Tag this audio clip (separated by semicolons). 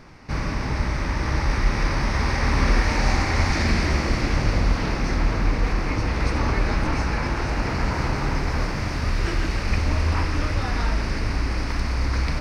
village; traffic; cars